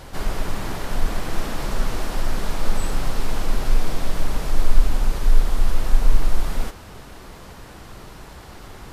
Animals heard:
White-throated Sparrow